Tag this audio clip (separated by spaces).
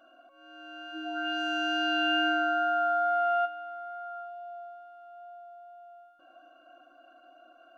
bell tubular